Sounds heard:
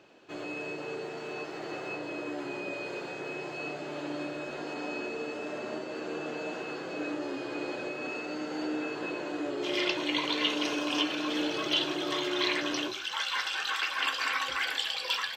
toilet flushing, vacuum cleaner